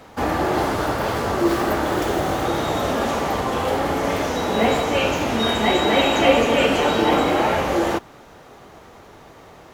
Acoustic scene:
subway station